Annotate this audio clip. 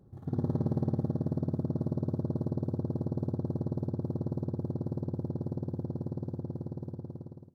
Jackhammer work (outside)
Jackhammer work outside my window
drill, jack-hammer, hammer, room, noise, drilling, jackhammer, work, outside, road, construction, window, pneumatic